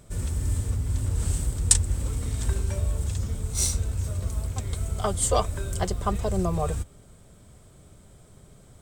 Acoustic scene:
car